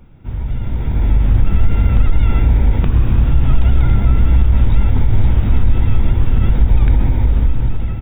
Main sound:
mosquito